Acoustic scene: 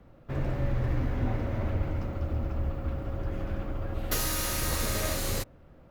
bus